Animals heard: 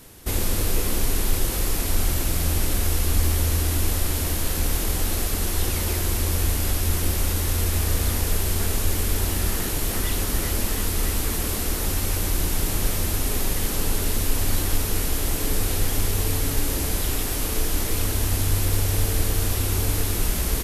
Erckel's Francolin